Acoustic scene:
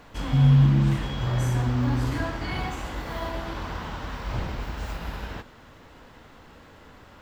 cafe